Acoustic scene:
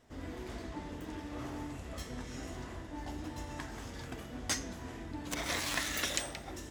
restaurant